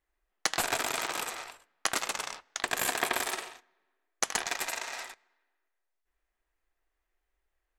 Buttons Fall on table
Buttons fall on the table. Recorded with Zoom H5. Suitable for mobile games